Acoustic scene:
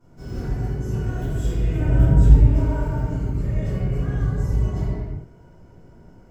car